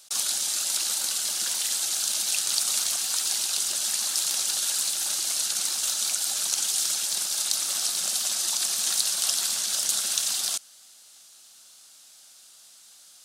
Small stream, fast rippling water in the woods summertime